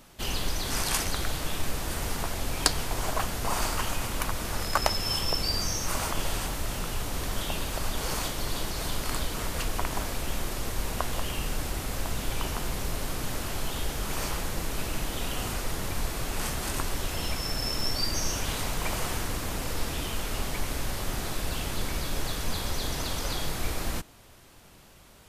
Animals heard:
Black-throated Green Warbler, Ovenbird, Red-eyed Vireo